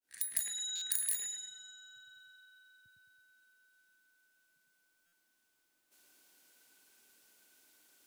Bike bell 10
Bicycle bell recorded with an Oktava MK 012-01